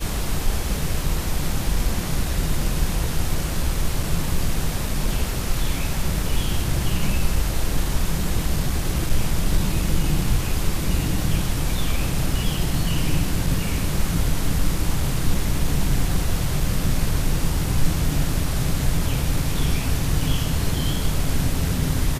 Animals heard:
Black-throated Green Warbler, Scarlet Tanager